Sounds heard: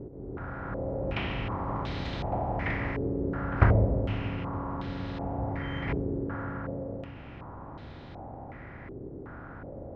sliding door, slam, door, domestic sounds and home sounds